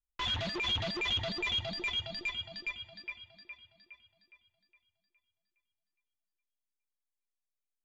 Short looped sequence processed with variable BPF, feedback delay line and reverb effects.
reverb, softsynth, delay, synthesis